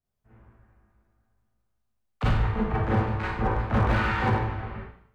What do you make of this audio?
Effect Drum
cool, effect, drum